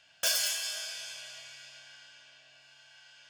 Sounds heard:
hi-hat, cymbal, percussion, musical instrument, music